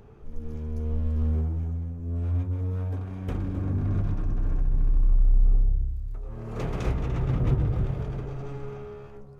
metal gate 10
Large metal gate squeaks rattles and bangs.
large, gate, rattles, squeaks, metal, bangs